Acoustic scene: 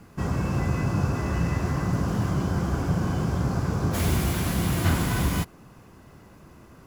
subway